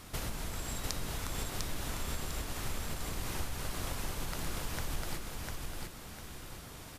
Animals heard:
Black-capped Chickadee, Cedar Waxwing